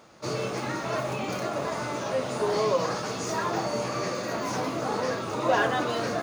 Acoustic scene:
crowded indoor